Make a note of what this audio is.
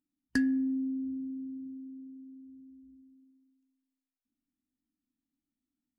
Kalimba (C-note)
Recording of my Kalimba tuned to C-major (give or take a few cents), striking the lowest possible note. Recorded on a Rode NT1-A through a Scarlett 2i2 interface. Noise-reduced for clarity.
C, C-note, hit, kalimba, metal, metallic, musical, note, percussion, pluck, Rode, Rode-NT1, tine, ting